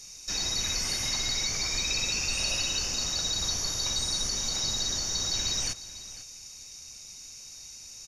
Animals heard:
Buff-breasted Wren, Gray-fronted Dove, Paradise Tanager, Striped Woodcreeper, unidentified bird